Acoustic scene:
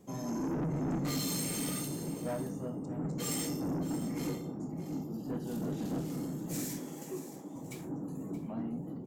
subway